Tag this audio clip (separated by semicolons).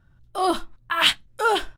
human; male; man; voice; whining